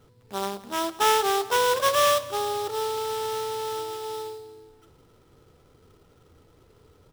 This sample was made by friend of mine, trumpet player Andrej, in one of our session.